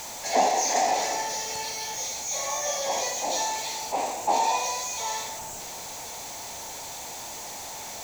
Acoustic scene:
subway